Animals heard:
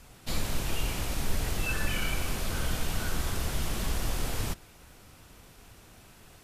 American Crow, Red-eyed Vireo, Wood Thrush